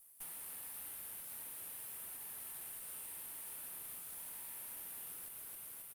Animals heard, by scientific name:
Rhacocleis germanica